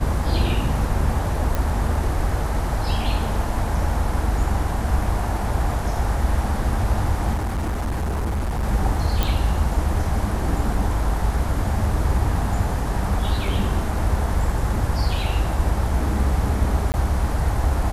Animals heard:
Red-eyed Vireo